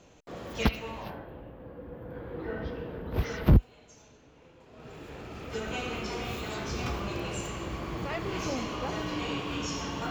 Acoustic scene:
subway station